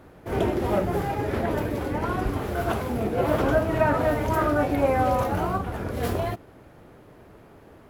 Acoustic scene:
crowded indoor